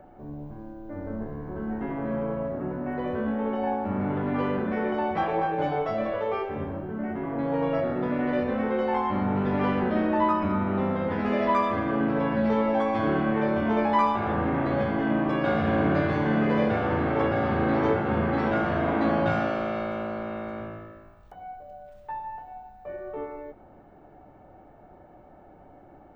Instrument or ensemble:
solo piano